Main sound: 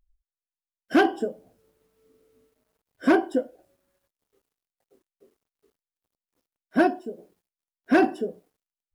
sneeze